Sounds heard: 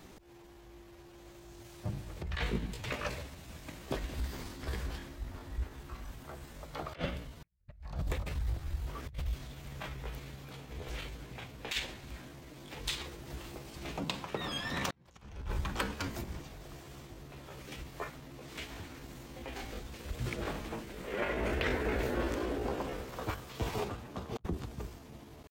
door open close, footsteps, window open close